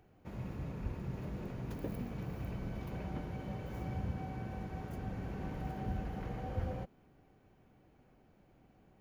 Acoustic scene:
subway station